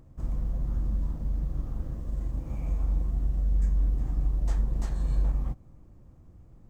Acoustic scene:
elevator